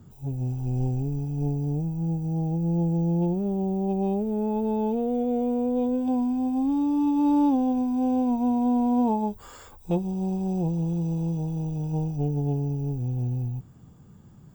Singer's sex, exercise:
male, scales